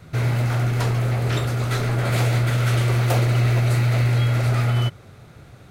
Squeaky Garage Door Close
Recorded with a black Sony IC voice recorder.
automatic, squeaky, garage, switch, push, old, button, creak, mechanical, airy, door, close